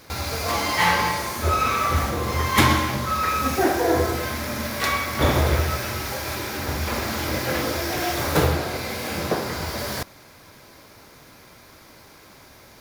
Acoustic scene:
restroom